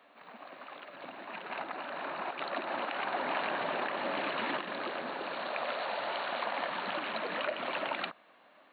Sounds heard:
waves and surf, ocean, water